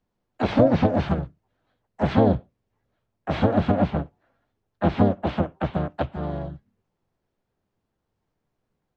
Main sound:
cough